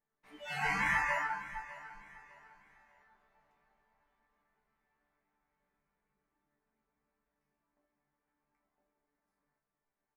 a short recording of a fast moving train passing by a platform somewhere in england
announcement, automated, england, platform, railway, station, tannoy, train